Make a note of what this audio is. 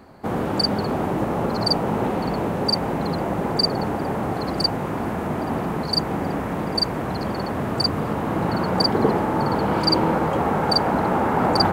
crickets around motorway
Autumn. Chirr of crickets near the motorway. Noise of passing cars.
Recorded at 2012-11-02.
cars, chirr, city, crickets, noise, street, town